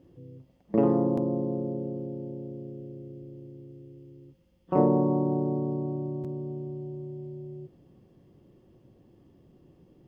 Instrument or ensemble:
electric guitar